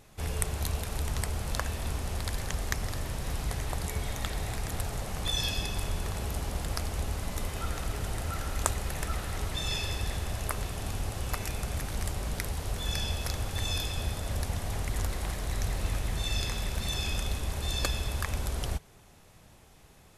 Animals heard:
American Crow, Blue Jay, Northern Cardinal